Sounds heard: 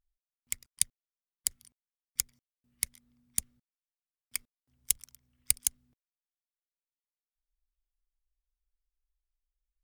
scissors, domestic sounds and home sounds